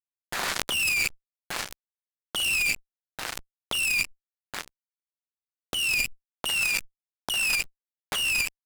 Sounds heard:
fireworks, explosion